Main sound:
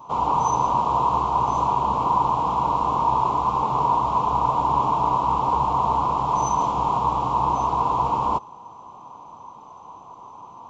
fan